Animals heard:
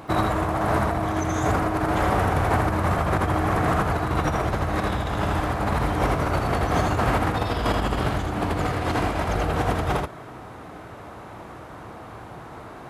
Common Grackle, Red-winged Blackbird, unidentified bird